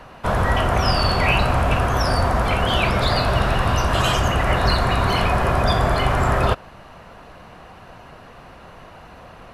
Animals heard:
Common Grackle, Gray Catbird